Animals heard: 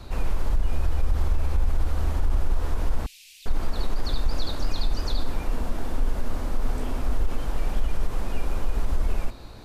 American Robin, Ovenbird